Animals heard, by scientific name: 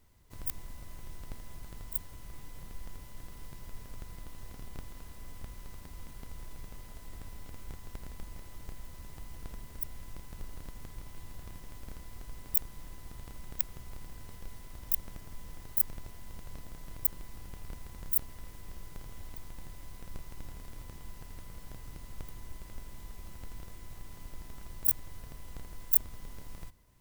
Pholidoptera griseoaptera